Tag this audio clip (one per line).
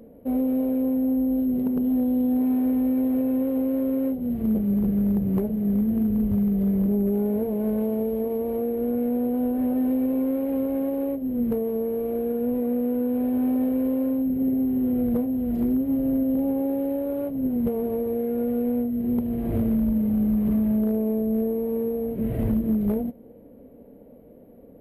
car
drive
driving
engine
gears
motor
race
race-car
racing
shifting